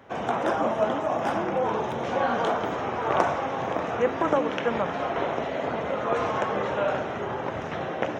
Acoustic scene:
crowded indoor